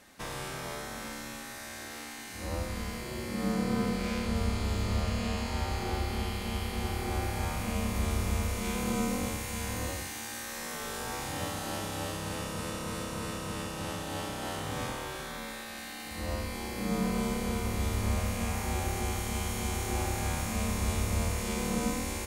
Time Nightmares - 10
Time dilation dilated into concave ambient drone washes.
industrial, ambient, sci-fi, effect, sound, space, synth, digital, ambience, abstract, atonal, spacey, fx, distorted, dark, deep, nightmare, soundeffect, sound-effect, time, sound-design, drone, sfx, future, stretch, atmosphere, horror, pulsating, pulsing, ambiance